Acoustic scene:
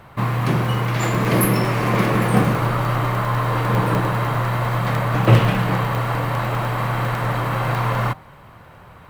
elevator